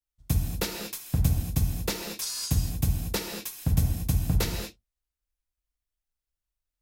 Hip-hop beat 1 95
A hip hop beat for a song a made